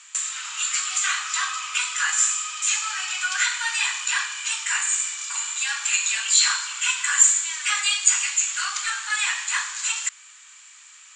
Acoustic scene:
subway station